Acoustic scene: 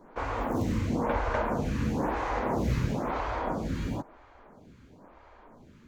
street